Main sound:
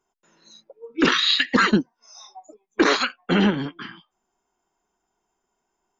cough